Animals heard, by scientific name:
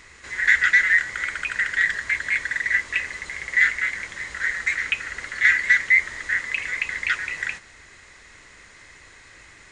Boana bischoffi, Sphaenorhynchus surdus